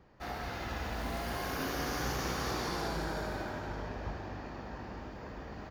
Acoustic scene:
street